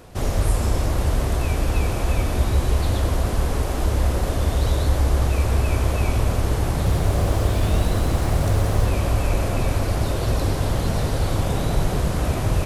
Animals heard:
Tufted Titmouse